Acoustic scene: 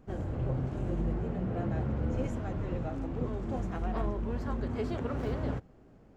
bus